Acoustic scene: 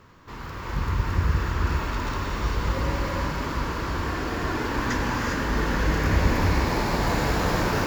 street